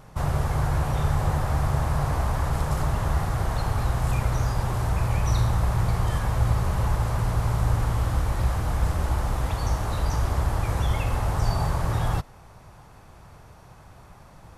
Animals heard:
Gray Catbird